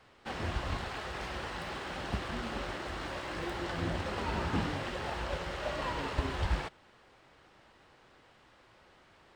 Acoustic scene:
park